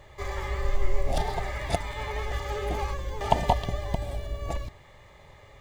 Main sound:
mosquito